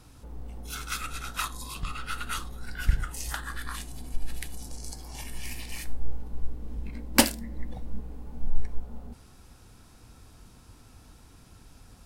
Brush Teeth and Spit
Brushing teeth then spitting out toothpaste
teeth, water, brushing, toothpaste, tooth, brush, spit